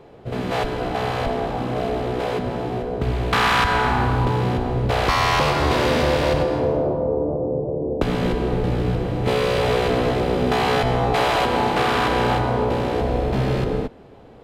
ambient 0001 1-Audio-Bunt 6
breakcore, bunt, NoizDumpster, synthesized, square-wave, tracker, drill, glitch, lesson, synth-percussion, harsh, ambient, lo-fi, digital, loop, VST, DNB, noise, space, electronic, rekombinacje